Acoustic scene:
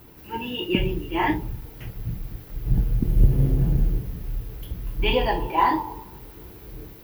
elevator